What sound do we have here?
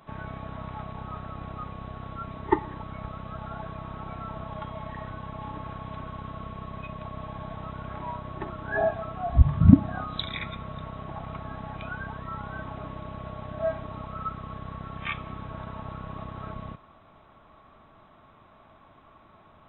alien female and animals voices modulations and sound effects 01
alien female and animals voices modulations and sound effects fragment 01
electronic algorithmic sonic objects
alien, alien-female, alien-voice-modulation